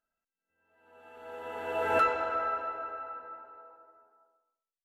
Cyber Swoosh 03
A sound that is ideal for video transitions. Made using the program Ableton Live.
Transition, swish, woosh, sfx, sound, swoosh